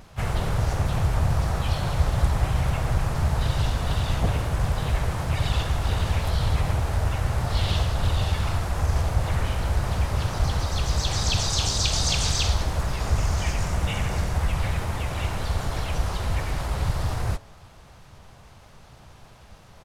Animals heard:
Blue Jay, Gray Catbird, Northern Cardinal, Ovenbird